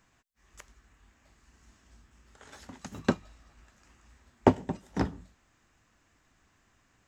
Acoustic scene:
kitchen